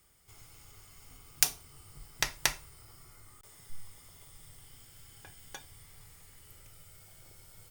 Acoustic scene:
kitchen